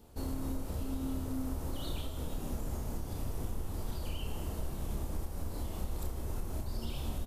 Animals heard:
Eastern Wood pewee, Red-eyed Vireo